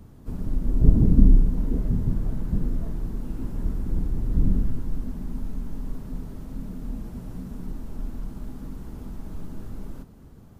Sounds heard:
thunder, thunderstorm